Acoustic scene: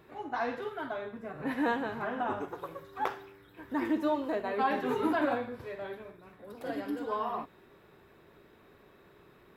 crowded indoor